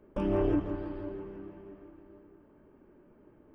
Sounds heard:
organ, keyboard (musical), musical instrument, music